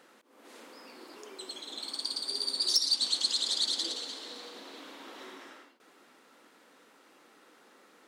Alpine swift screeching. Recorded in downtown Saluzzo (Piamonte, N Italy), using PCM-M10 recorder with internal mics.